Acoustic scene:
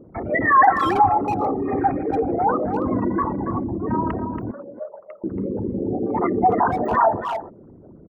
residential area